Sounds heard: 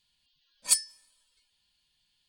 cutlery and silverware, domestic sounds and home sounds